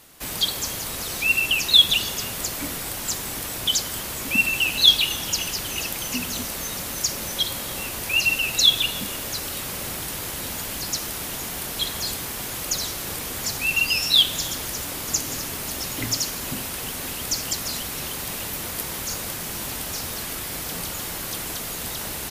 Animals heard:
Red-backed Scrub-Robin